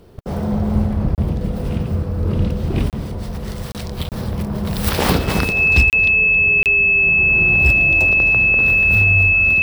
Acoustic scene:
bus